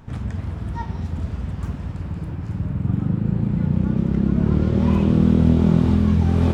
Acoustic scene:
residential area